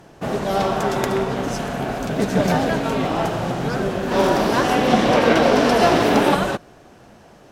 Thailand Bangkok, Grand Palace, Temple of Green Buddha crowd int large room echo temple or museum close and distant voices
Bangkok, Buddha, crowd, field-recording, Grand, Green, int, museum, Palace, temple, Thailand